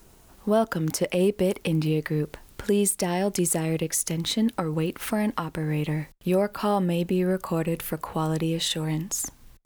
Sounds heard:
female speech and woman speaking, speech, human voice